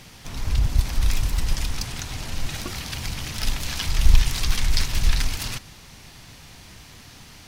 WindblownLeavesSkitteringAcrossAsphaltOct31st2014
A recording of dry leaves skittering across an asphalt parking lot around 2:00PM on a Friday afternoon. I feel this recording captures the serene, but sad, sound of dry leaves in the fall being scattered about by a strong North wind.
Recording made with the Marantz PMD661-Oade, and the incredible Beyerdynamic ME58 microphone. Since this particular microphone is a dynamic microphone, I had to crank my record gain up to 7. I was really happily surprised that the sometimes un-listenable wind-roar and wind rumble is barely noticeable on this recording......
Emjoy this Autumn Soundscape.
autumn, field-recording, gust, gusts, leaves, trees, wind, windy